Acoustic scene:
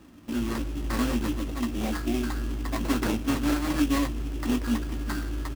car